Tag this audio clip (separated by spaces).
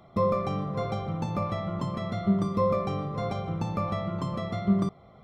nylon 100bpm picked melodic loop sequence